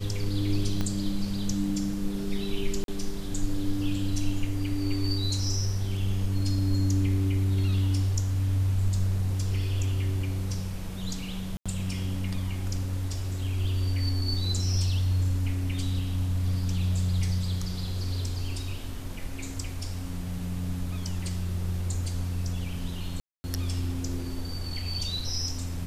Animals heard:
Black-throated Green Warbler, Ovenbird, Red-eyed Vireo